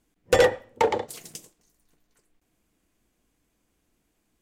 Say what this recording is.
Spilling the water/coffee
A cup tipped over, spilling water/coffee. Recorded with a Blue Yeti.
water, liquid